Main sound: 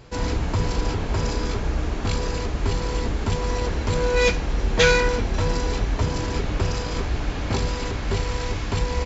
slide rail